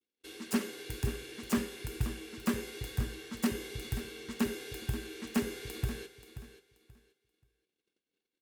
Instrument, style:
drum kit, rock